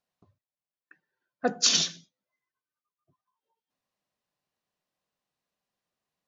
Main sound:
sneeze